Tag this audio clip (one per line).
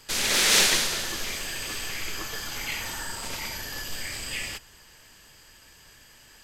bird
bird-call
birds
Borneo
bugs
cicada
crickets
field-recording
forest
Indonesia
insect
insects
jungle
Kalimantan
larvatus
monkey
Nasalis
national-park
nature
nature-sounds
orangutan
primate
proboscis-monkey
Puting
rainforest
swamp
Tanjung
trees
tropical